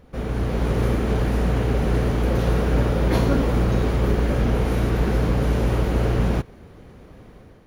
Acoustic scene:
subway station